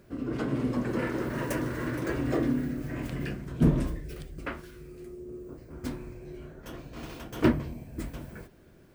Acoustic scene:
elevator